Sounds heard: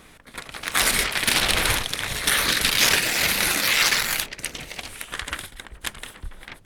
tearing